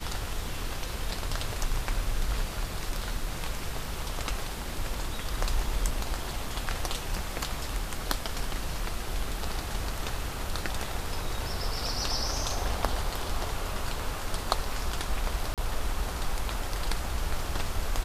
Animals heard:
Black-throated Blue Warbler